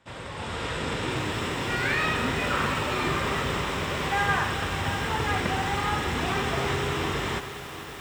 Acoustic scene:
residential area